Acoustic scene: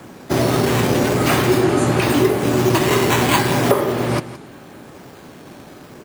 restaurant